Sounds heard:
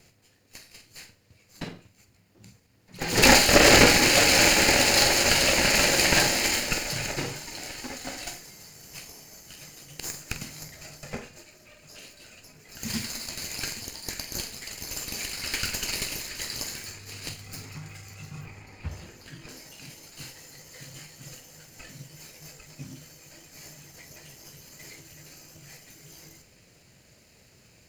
running water, toilet flushing